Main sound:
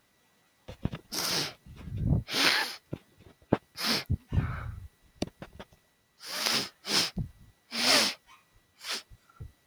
sniff